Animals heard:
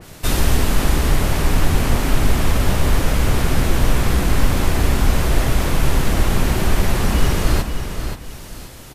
Hermit Thrush, Magnolia Warbler